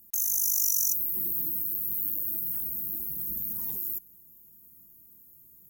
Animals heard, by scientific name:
Tettigonia cantans